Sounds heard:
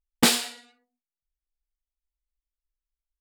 snare drum, drum, percussion, musical instrument, music